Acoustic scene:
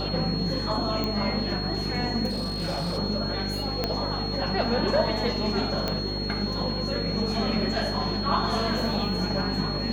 crowded indoor